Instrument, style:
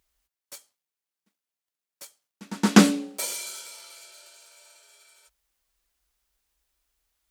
drum kit, country